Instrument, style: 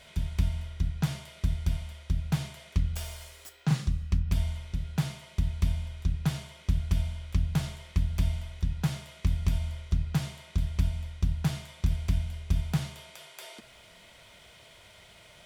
drum kit, rock